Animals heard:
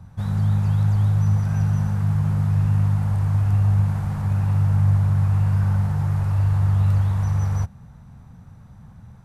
American Goldfinch